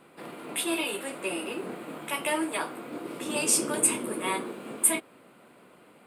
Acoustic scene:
subway